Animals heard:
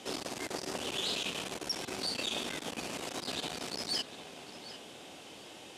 Chestnut-sided Warbler, Hairy Woodpecker, Red-eyed Vireo